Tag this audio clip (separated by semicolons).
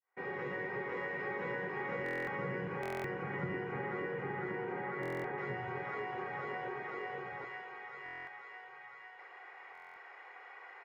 Space; Atmosphere; Soundscape; Drone; Experimental; Ambient